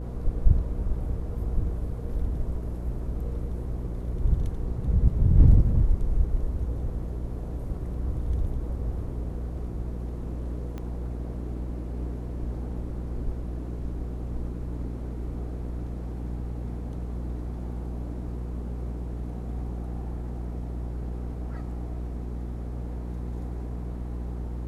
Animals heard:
Canada Goose